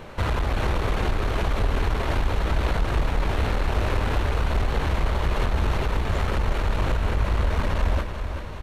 Iguassú River
This recording is made not of the falls but of the water right before the falls, so you can hear the roar of the falls in the background, but the recording is dominated by the sound of the river approaching them. I made the recording on the Brazilian side of the falls, if that makes any difference to you.
falls, flow, foz-do-iguacu, iguacu, iguassu, nature, river, riverside, water